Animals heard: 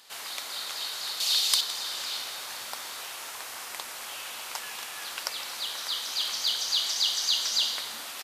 Ovenbird